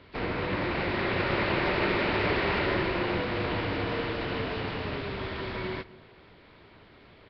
WIND IN MUSEUM LIFTSHAFT
The sound of wind recorded in a museum lift shaft early evening, on a very stormy day. Doors creaking open and banging shut, an electric fire's thermostat clicking on and off, and also the noise from the lift's calling system can be heard.